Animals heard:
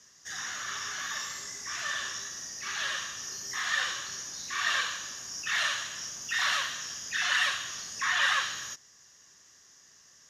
Gilded Barbet, Mealy Parrot, Rufous-fronted Antthrush